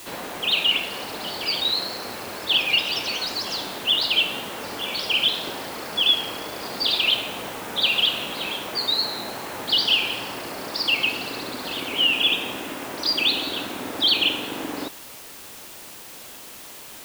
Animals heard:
Chimney Swift, Chipping Sparrow, Pine Warbler, Red-eyed Vireo